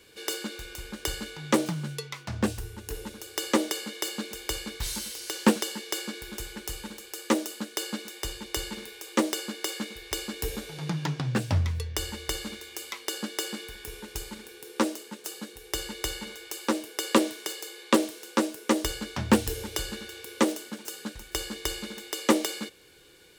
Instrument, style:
drum kit, afrocuban